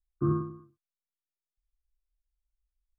Button lustra ctlux bowl(3layer, filter)2
Sounding commands, select, actions, alarms, confirmations, etc. The initial sound was the sound of a ceiling lamp, extracted with a pencil, with subsequent processing. Perhaps it will be useful for you. Enjoy it. If it does not bother you, share links to your work where this sound was used.
game, beep, screen, effect, computer, command, switch, menu, sfx, GUI, interface, application, option, fx, typing, blip, confirm, click, signal, keystroke, bleep, select, UI, button, gadjet, film, cinematic